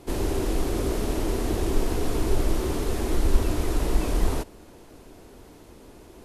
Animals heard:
Northern Cardinal